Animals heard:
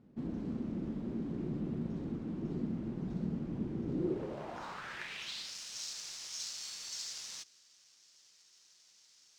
Black-throated Green Warbler, Least Flycatcher